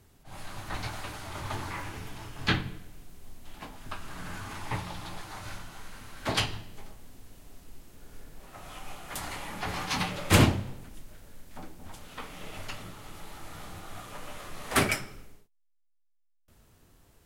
Raw sound of cheap sliding doors open/close. Various takes captured in a middle size livingroom (some reverb) with zoom H4n. Normalized/render in Reaper.
close, door, open, sliding